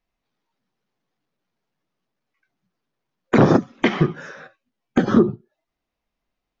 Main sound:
cough